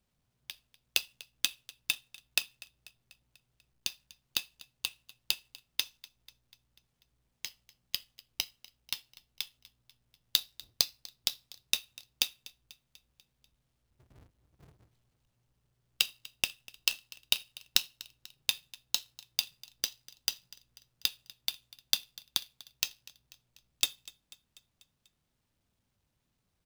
processed reverb drum sticks
Various processed hits from Zildjian drum sticks that came with Rock Band. Recorded through a Digitech RP 100. Various reverb settings.
domain, drum, drum-sticks, processed, public, reverb, stick, sticks